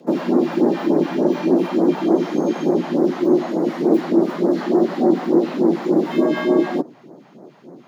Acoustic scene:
subway station